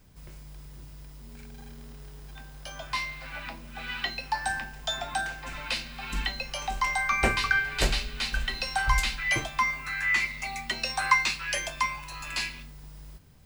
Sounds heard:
footsteps, phone ringing